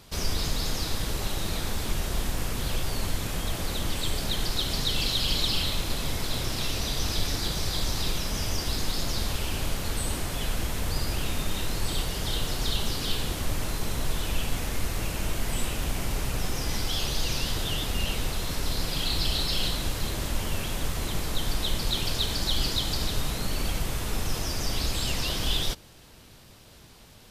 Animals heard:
Black-capped Chickadee, Chestnut-sided Warbler, Eastern Wood pewee, Mourning Warbler, Ovenbird, Red-eyed Vireo, Scarlet Tanager, Unknown